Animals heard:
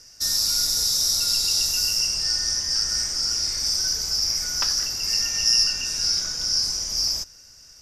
Amazonian Motmot, Gray Antbird, Little Tinamou, White-throated Toucan, unidentified bird